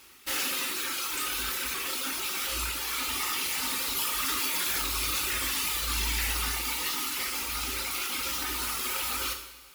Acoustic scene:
restroom